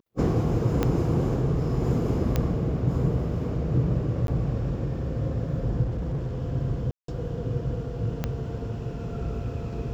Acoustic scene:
subway